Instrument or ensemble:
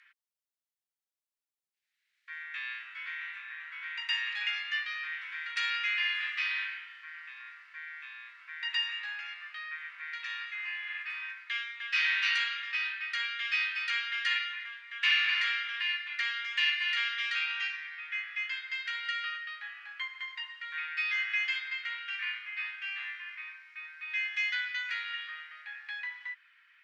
solo piano